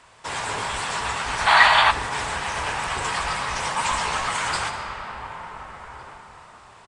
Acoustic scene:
restroom